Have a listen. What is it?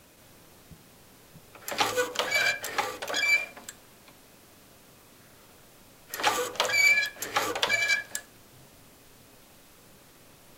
SWING:SEE-SAW
This is the sound of a see saw moving.
see-saw, light, lamp, swing, moving, seesaw, metal